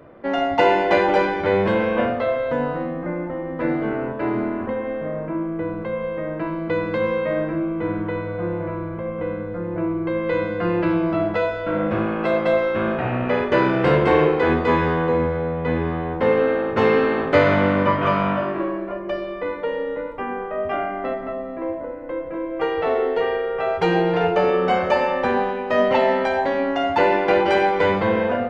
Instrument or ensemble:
solo piano